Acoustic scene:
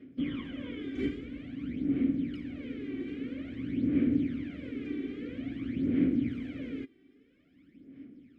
subway